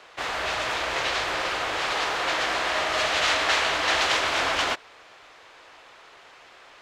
April Rain At Night
A nice little recording done from my apartment window in Bucharest during a lovely April night. A car passes, several thunders, varying in intensity and distance.